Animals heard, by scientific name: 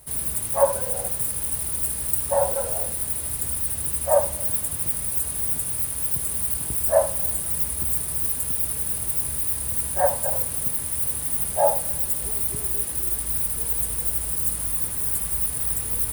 Decticus albifrons